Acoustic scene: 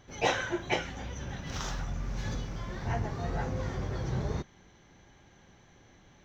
bus